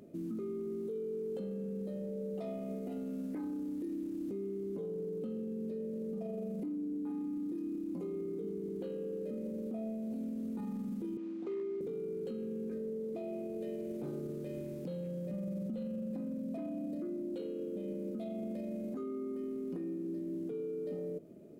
Hapi Drum Conversation - Track 1
Hapi Drum improvisational duet with Debby and Gordon Rosenberg, featuring Hapi Mini C Major and Hapi Origin D Minor. Recorded as is, no editing, 2 Hapi drums, one Zoom NH4 recorder, one session. Recorder set 3 feet away, at front center, recording level 80. Recorded on March 11, 2016, indoors in our studio.
drum, duet, hapi, improvisation, meditative, percussion